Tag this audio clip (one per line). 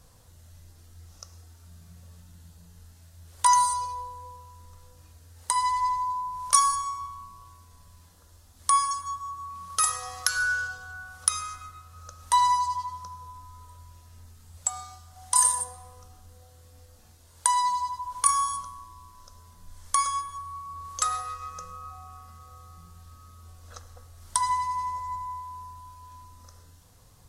Music-box
Scary
Suspense
Loop
Creepy
Sound
Horror